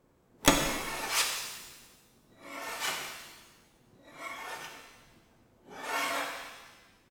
Smooth Metal Sliding
Sliding a spoon against the metal casing of a PC optical drive. Smooth sounding metallic slide. Processed in Audacity to remove background noise. Recorded on Zoom H2.
smooth, metal, metallic, field-recording, mechanical, slide, scrape